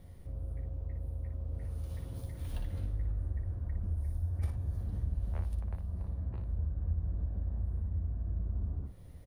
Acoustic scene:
car